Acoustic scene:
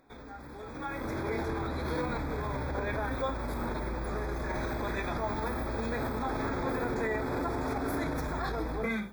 bus